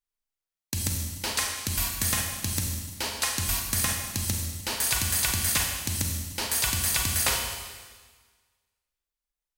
beat that is spacked out
beat, spackedout